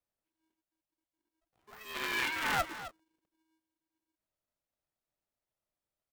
cat screech
cat, exclamation, scream, screech